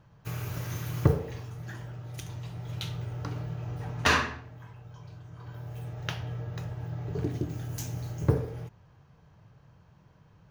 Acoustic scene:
restroom